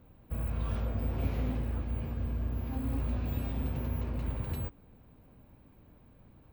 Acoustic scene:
bus